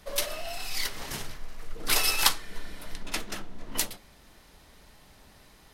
Designa Factory Sounds0005
field-recording factory machines
factory, field-recording